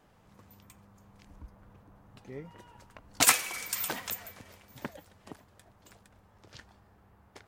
Jumping over metal fence
Jumping over a metal fence with footstep sounds